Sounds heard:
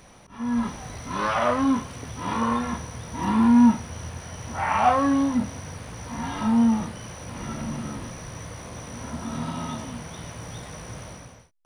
cricket, growling, insect, wild animals, animal